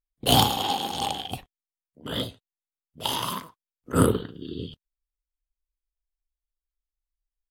zombie groans
the sounds of a zombie-like monster growling/groaning